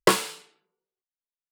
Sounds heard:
snare drum, drum, percussion, musical instrument, music